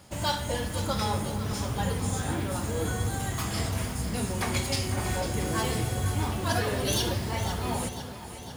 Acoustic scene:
restaurant